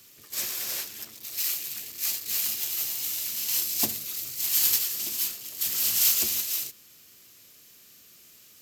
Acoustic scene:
kitchen